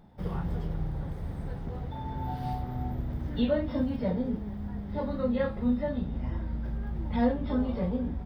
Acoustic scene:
bus